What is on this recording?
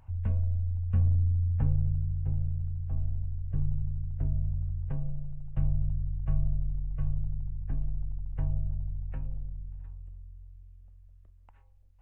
Galvansied gong
Slowly tapping at a piece of sheet metal held in a clamp, using a make shift padded drum stick.